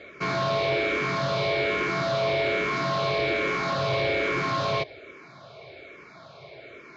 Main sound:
pump